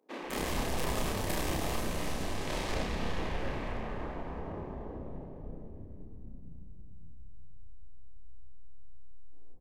spaceship explosion4
space, blast, future, shoot, noise, sci-fi, impact, fx, atmosphere, impulsion, battle, laser, rumble, warfare, energy, weapon, firing, futuristic, explosion, soldier, military, shooter, sound-design, gun, torpedo, fighting, spaceship, shooting, fire, war